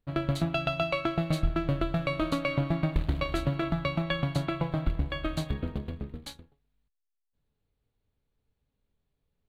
The never resting city...
Made with Roland V-drums and microKorg, recorded with WavePad